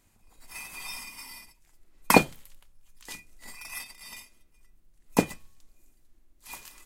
Grosses briques2
two bricks rubbed against each other with some tick on.
bricks, big-bricks